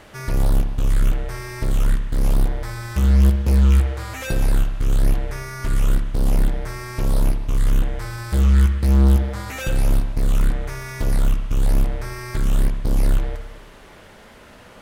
Square hard bass =D distortion here works very well.
weird, bass, distortion, square